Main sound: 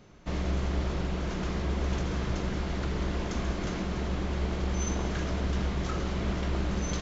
fan